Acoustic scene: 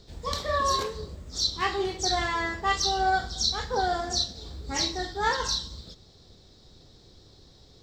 residential area